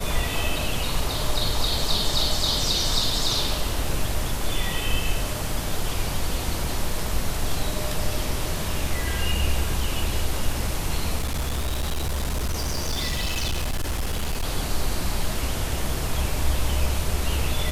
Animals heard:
Chestnut-sided Warbler, Eastern Wood pewee, Ovenbird, Pine Warbler, Wood Thrush